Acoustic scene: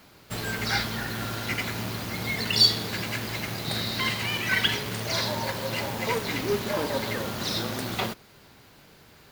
park